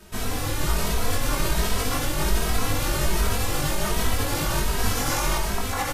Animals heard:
Eastern Chipmunk